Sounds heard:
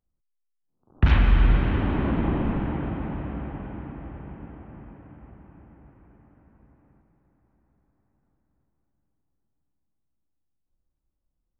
boom, explosion